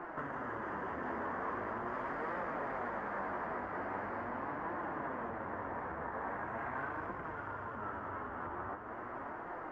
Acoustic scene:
street